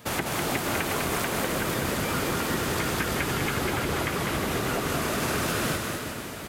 Pirate Ship at Bay
It wasn't great quality2. It didn't have stereo effects3. It was quite short (only 10 seconds of actual audio)Despite this, it was a great sample and I knew I could fix it up a bit. A higher quality, longer, and fully loopable remix using only a few components of the original. Enjoy, comment and rate!